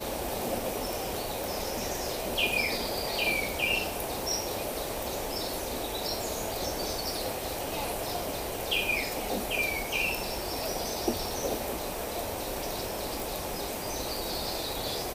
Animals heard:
African Emerald Cuckoo